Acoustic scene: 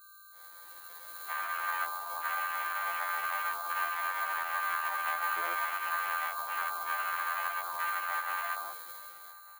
street